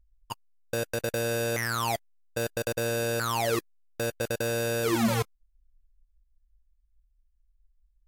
crazy noize toy3
harsh, loop, synth, weird